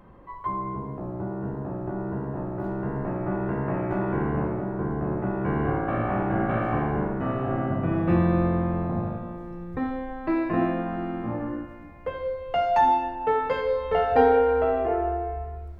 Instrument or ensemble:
solo piano